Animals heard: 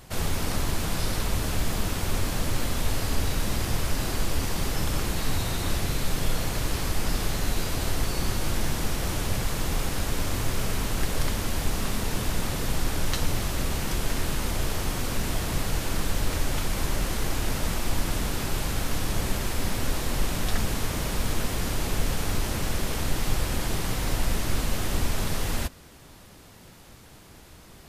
Winter Wren